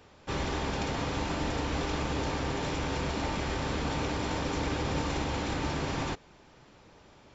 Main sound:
pump